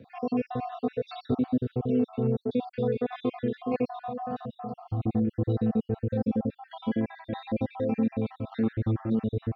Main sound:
guitar